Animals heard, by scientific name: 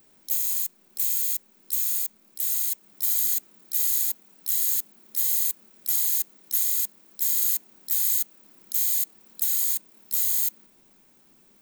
Pseudosubria bispinosa